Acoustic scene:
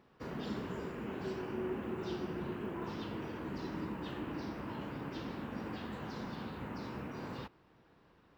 residential area